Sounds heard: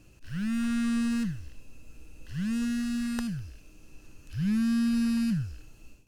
telephone, alarm